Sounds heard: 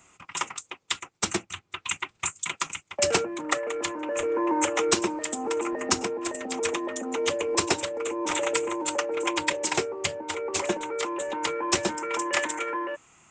keyboard typing, phone ringing